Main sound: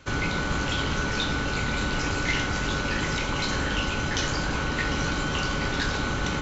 pump